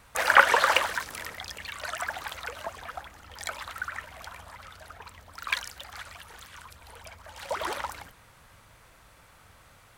Lake Waves - 2014
Recorded on 3-20-2014 with 2 NT1A mics and a Tascam DR-680 (Busman mod). Mic angle/spacing: 120°/21cm. Mics were 2 ft above water. Recorded around 2 am while things were pretty quiet. Winds were light, temps ~50°F. South-west side of lake sam rayburn in east texas. Not much to say about this one, just some nice waves, not too many boats that night, turned out descent.
Downloaded version is full quality.
Enjoy!